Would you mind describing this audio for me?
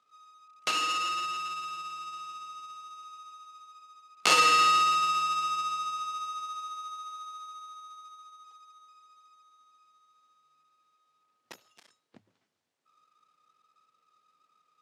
Bell Short Quiet Tings
Quiet tings made by gently tapping a 6" bell with the clapper. Recorded with an RV8 large diaphram condensor mic.
Bell, Ringing, Ting